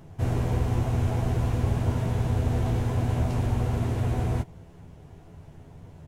laundromat washer washing machine rumble3
laundromat, machine, rumble, washer, washing